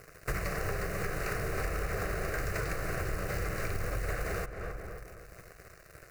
Rain On Skylight
A stereo recording of rain on a skylight. Rode NT-4 > Shure FP 24/SD Mix Pre > Sony PCM M10